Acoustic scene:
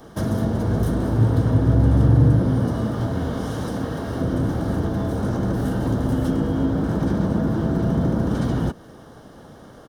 bus